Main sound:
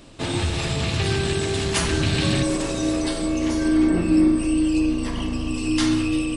singing